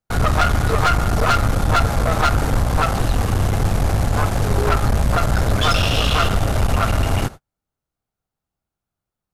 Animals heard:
Canada Goose, Northern Flicker, Red-winged Blackbird